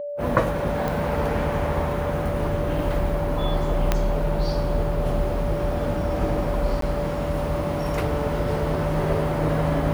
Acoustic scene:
subway station